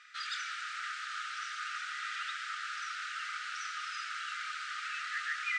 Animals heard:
Eastern Kingbird, Gray Catbird, Wood Thrush